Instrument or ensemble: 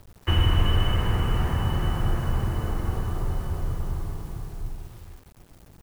grand piano